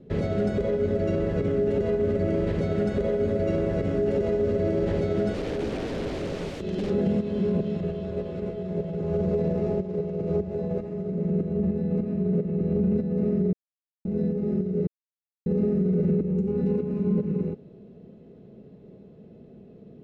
Nuclear Bass Drop Guitar Sample Experimental